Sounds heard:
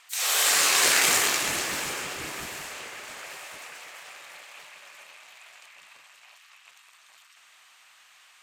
hiss